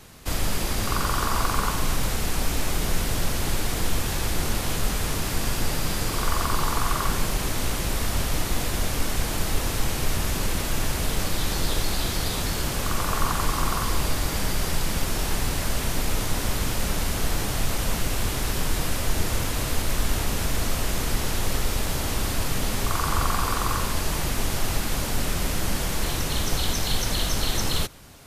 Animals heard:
Dark-eyed Junco, Northern Flicker, Ovenbird